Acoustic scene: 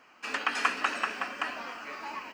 restaurant